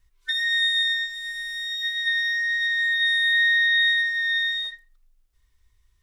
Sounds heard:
wind instrument and woodwind instrument, musical instrument, music